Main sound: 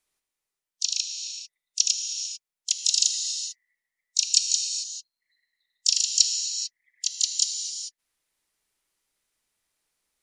bird chirp